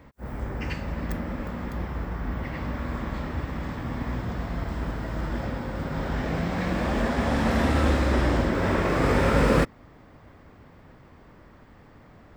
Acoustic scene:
residential area